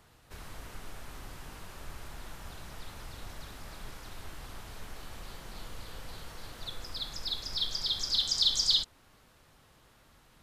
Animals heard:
Ovenbird